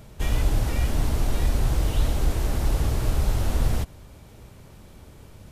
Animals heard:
Red-breasted Nuthatch, Red-eyed Vireo